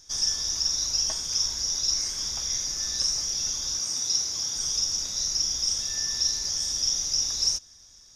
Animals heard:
Gray Antbird, Little Tinamou, Purple-throated Fruitcrow, Thrush-like Wren